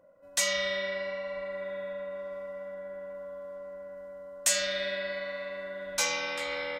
Alright, some Think nonono ! not bells again. Still there are people, who cannot get enough of the jingle, or thundering like from heaven. My bells are not bells...they are a Little secret. Enjoy.